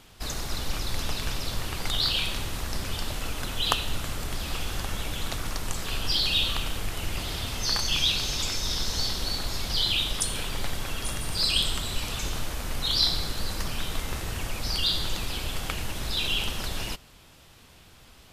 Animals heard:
Eastern Chipmunk, Indigo Bunting, Ovenbird, Red-eyed Vireo, Wood Thrush